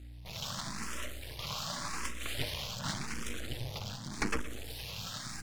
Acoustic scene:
kitchen